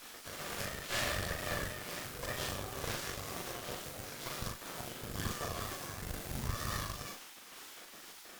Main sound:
mosquito